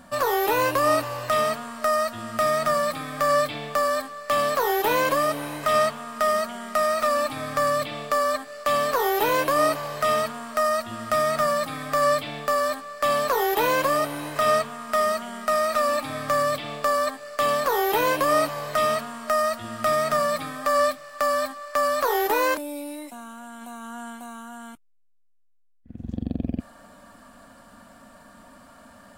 A sound I created in Garage Band I originally intended to use as a podcast intro... I suppose it could also work at the beginning of a pop song or something as well. It includes some synth, guitar, processed vocal sounds, percussion, and a panther growl.